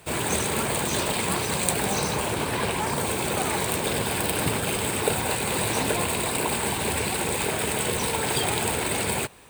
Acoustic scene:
park